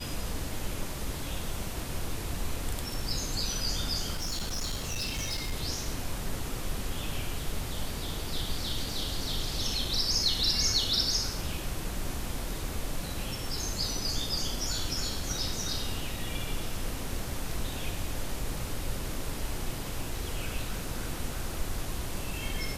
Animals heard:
Common Yellowthroat, Indigo Bunting, Ovenbird, Red-eyed Vireo, Wood Thrush